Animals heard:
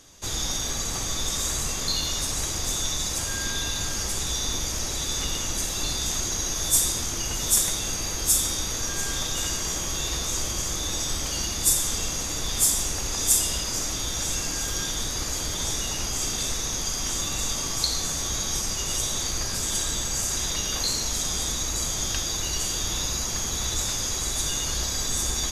Amazonian Pygmy-Owl, Bartlett's Tinamou